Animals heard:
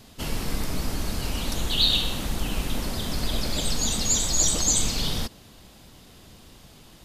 Black-and-white Warbler, Chestnut-sided Warbler, Ovenbird, Red-eyed Vireo